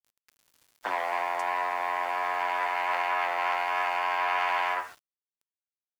The scala of the Revheim brass lure.